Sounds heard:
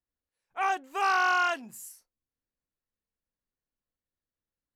shout, human voice